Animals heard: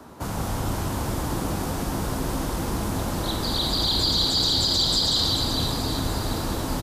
Ovenbird